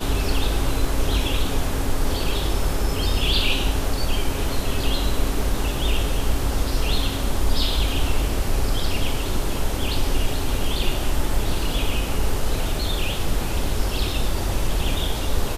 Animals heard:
Black-throated Green Warbler, Red-eyed Vireo